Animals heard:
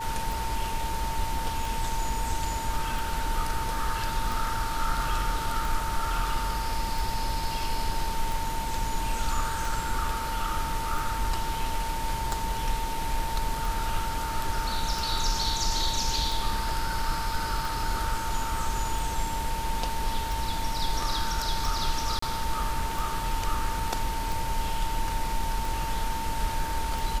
American Crow, Blackburnian Warbler, Ovenbird, Pine Warbler, Red-eyed Vireo